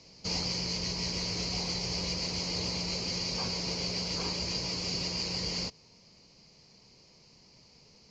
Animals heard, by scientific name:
Cicada orni